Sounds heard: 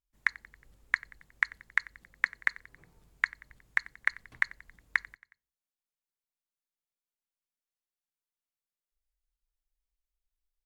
telephone, typing, alarm, domestic sounds and home sounds